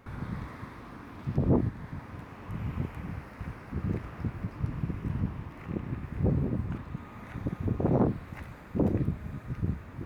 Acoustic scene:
residential area